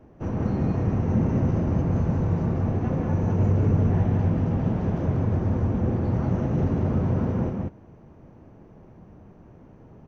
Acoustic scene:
bus